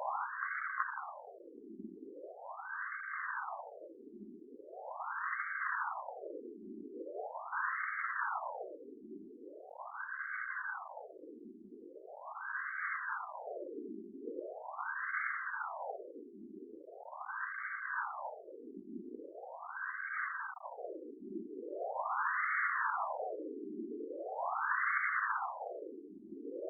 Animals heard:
Black-throated Green Warbler, Blackburnian Warbler